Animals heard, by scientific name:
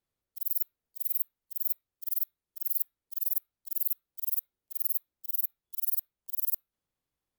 Platycleis albopunctata